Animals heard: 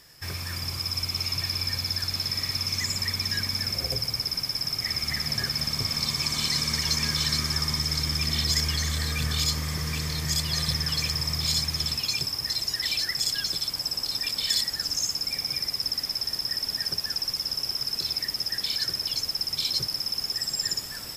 Fork-tailed Drongo